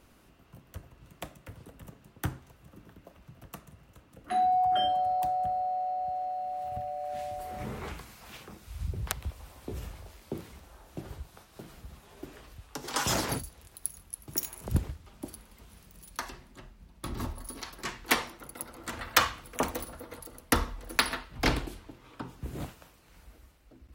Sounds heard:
bell ringing, door open close, footsteps, keyboard typing, keychain